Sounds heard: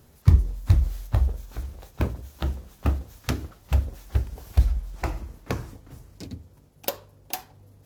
footsteps, light switch